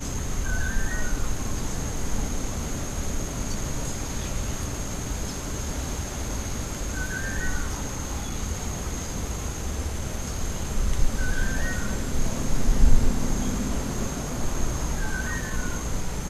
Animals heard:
Long-tailed Manakin, Rufous-capped Warbler